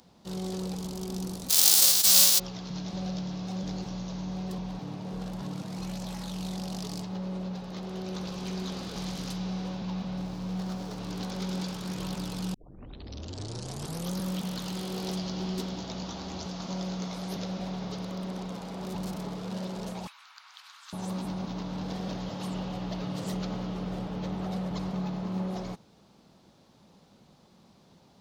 My first excursion into the ambient realm. My friends mimeophon, O-Ctrl, morphagene, X-Pan, Erbe-Verbe and the omnipresent Clouds took me to somewhere I never thought I'd venture. Basically a very simple sound source, sped up and slowed down in segments, granulated and pasted back together. Quite a wet mix. Shake the drops off afterwards...